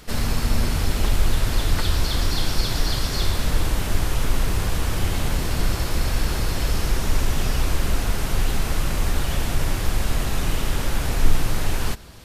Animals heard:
Ovenbird, Pine Warbler